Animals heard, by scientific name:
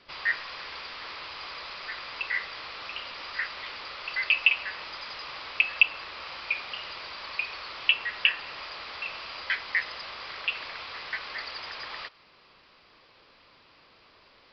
Boana bischoffi, Sphaenorhynchus surdus